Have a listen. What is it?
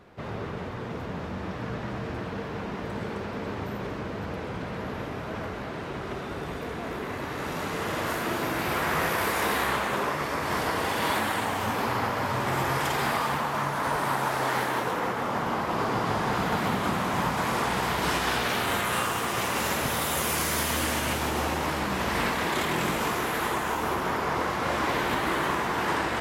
City Milano traffic whistle moto
cars traffic city urban milano
cars, milano, urban